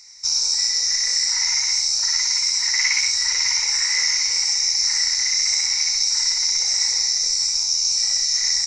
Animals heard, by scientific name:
Boana albopunctata, Boana lundii, Physalaemus cuvieri